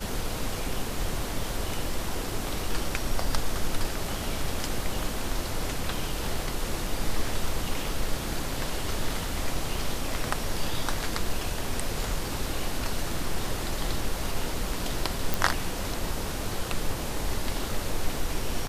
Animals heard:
Black-throated Green Warbler